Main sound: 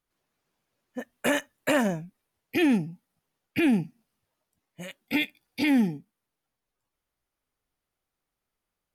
throat clearing